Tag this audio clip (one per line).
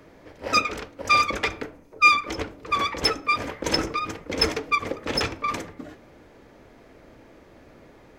valve
spring
extend
industrial
mechanism
trap
woodworking
loaded
clack
furniture
mechanical
click
contraption
steampunk
conception
object
curious
spring-loaded
click-clack